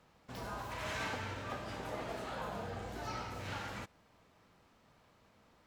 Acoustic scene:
cafe